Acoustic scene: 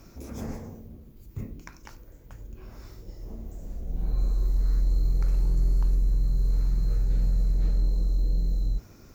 elevator